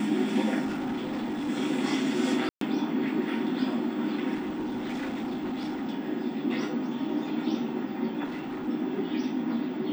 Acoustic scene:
park